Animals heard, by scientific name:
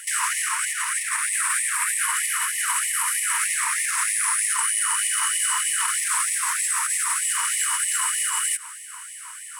Oecanthus allardi